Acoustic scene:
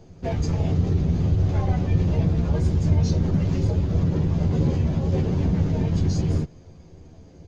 subway